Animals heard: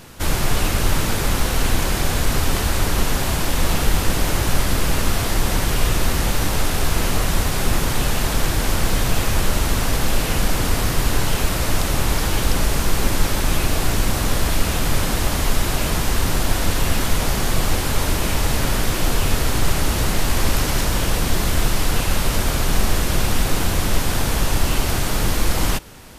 Red-eyed Vireo